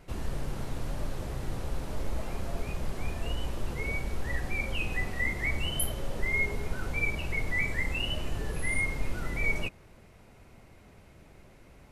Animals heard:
Yellow-backed Oriole